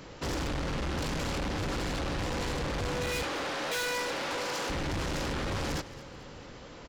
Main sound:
slide rail